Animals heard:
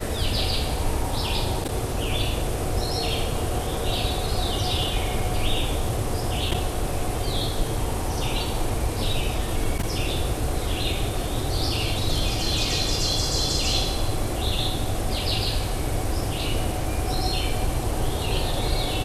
Ovenbird, Red-eyed Vireo, Veery